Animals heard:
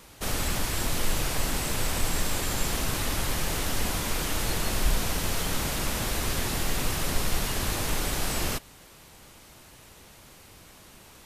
Golden-crowned Kinglet